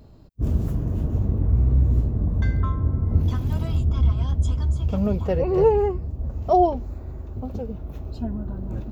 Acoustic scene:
car